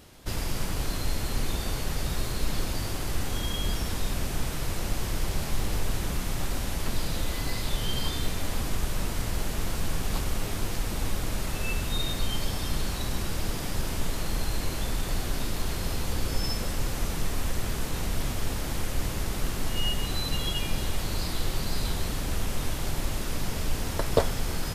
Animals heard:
Common Yellowthroat, Hermit Thrush, Winter Wren